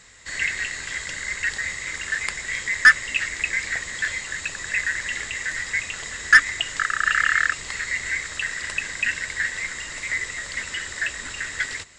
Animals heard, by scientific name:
Boana bischoffi, Elachistocleis bicolor, Scinax perereca, Sphaenorhynchus surdus